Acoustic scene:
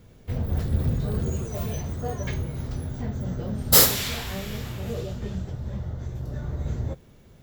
bus